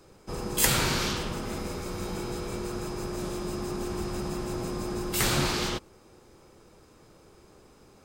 Pomp CBR
This is a mix of two layer of the same environment in the CBR concrete factory. One is a distant stereo ambiance recording, the other is a close-up of the same machine, in mono. The mono was done with a Sanken CS3e on a Tascam DR-100, the stereo with the built in Omni mics of the DR-100. Mixed in reaper. Recording was done on the 16th of december 2014.